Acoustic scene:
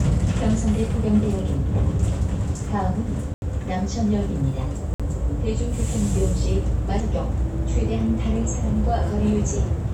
bus